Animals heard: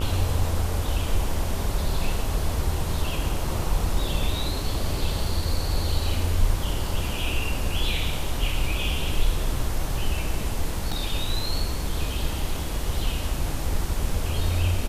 Eastern Wood pewee, Pine Warbler, Red-eyed Vireo, Scarlet Tanager